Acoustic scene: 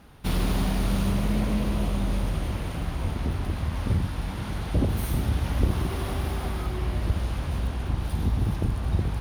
street